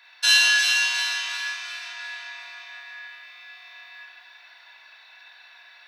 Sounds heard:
hi-hat, cymbal, percussion, musical instrument, music